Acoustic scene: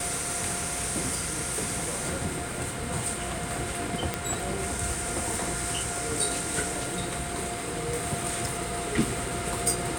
subway